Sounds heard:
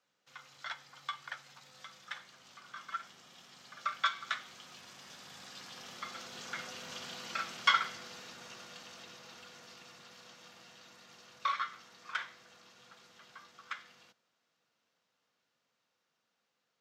cutlery dishes, running water